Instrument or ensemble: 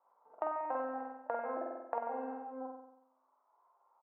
acoustic guitar